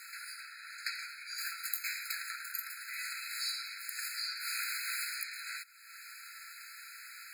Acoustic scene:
elevator